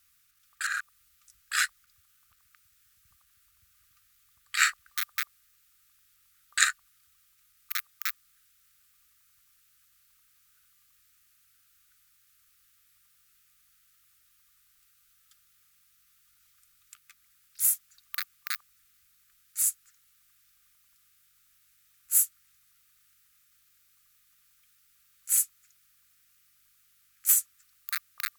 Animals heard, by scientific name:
Poecilimon propinquus